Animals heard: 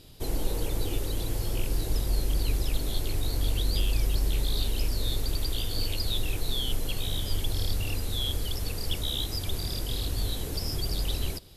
Eurasian Skylark